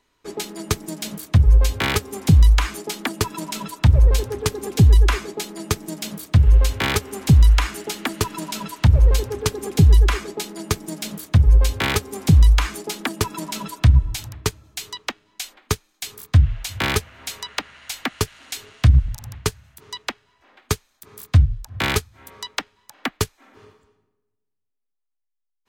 Beat LOOP for youre creativity of MUSIC
music, rhythmic